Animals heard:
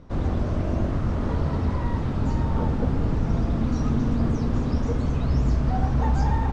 Rufous-capped Warbler